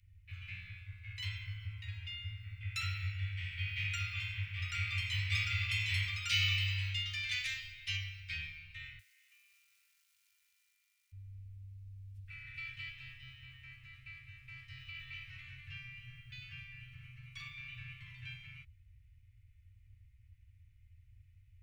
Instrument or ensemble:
solo piano